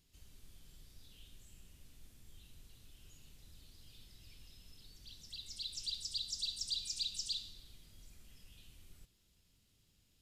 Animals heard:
Black-throated Green Warbler, Ovenbird, Red-eyed Vireo